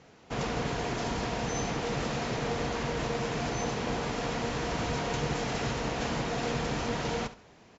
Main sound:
fan